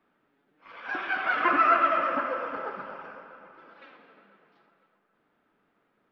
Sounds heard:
laughter, human voice